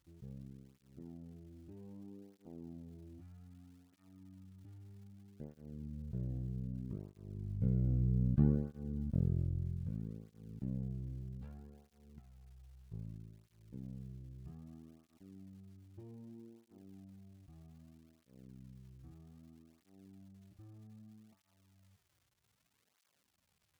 Song6 BASS Do 3:4 80bpms
Do, blues, loop, Chord, Bass, beat, 80, bpm, HearHear, rythm